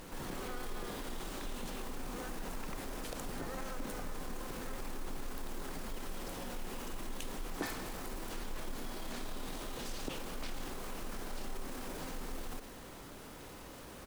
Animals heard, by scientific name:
Chorthippus vagans